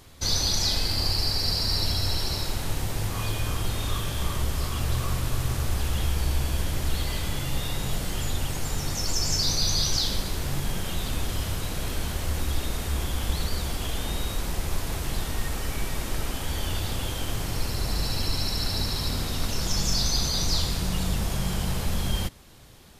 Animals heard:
Blackburnian Warbler, Blue Jay, Chestnut-sided Warbler, Common Raven, Eastern Wood pewee, Hermit Thrush, Pine Warbler, Red-breasted Nuthatch, Red-eyed Vireo